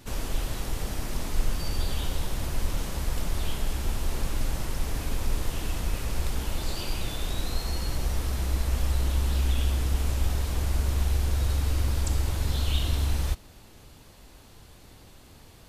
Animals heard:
Black-throated Green Warbler, Eastern Wood pewee, Red-eyed Vireo, Winter Wren